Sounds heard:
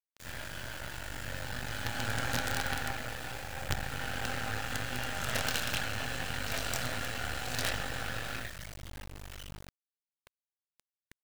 running water